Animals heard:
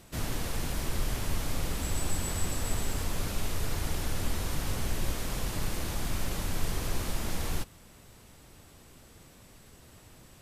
Golden-crowned Kinglet